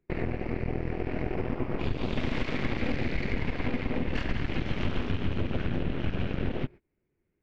Horror Soundscape 1
Game, Drone, Horror, Dark, Atmosphere, Soundscape, Song, Scary, Creepy, Spooky, Cinematic, Ambient